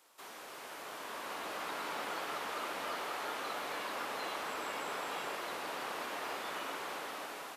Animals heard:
Golden-crowned Kinglet, Winter Wren